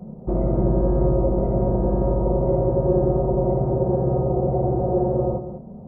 a haunting sound with reverb